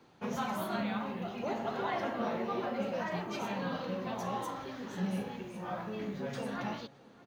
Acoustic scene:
crowded indoor